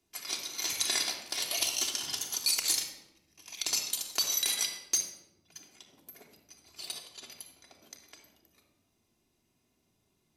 Glass remnants 02
Sifting through shattered glass. Field recorded and filtered through Sound Forge to remove unwanted noise.
break-glass, broken-glass, glass, Glass-break, glass-broken, glass-shatter, shatter, shatter-glass